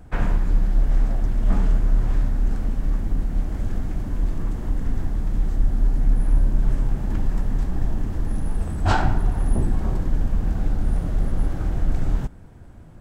20070624 082311 haven vetrek java
On a ferry to Bali in the Harbour at Java, Indonesia.
- Recorded with iPod with iTalk internal mic.
ferry, field-recording, indonesia